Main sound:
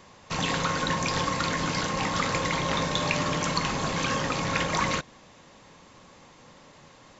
pump